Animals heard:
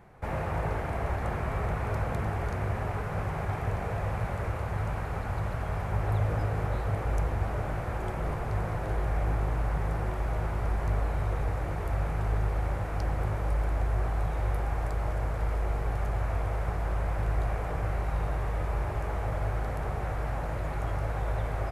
Song Sparrow